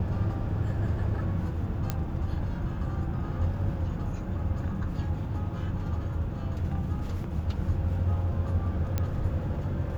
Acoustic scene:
car